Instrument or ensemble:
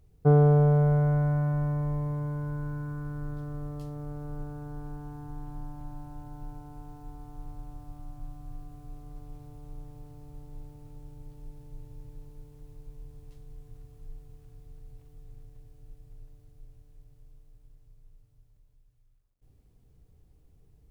grand piano